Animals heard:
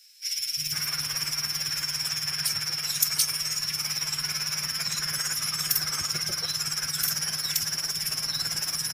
Red-cheeked Cordonbleu, White Helmetshrike